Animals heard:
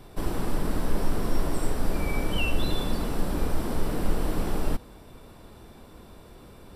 Hermit Thrush, White-throated Sparrow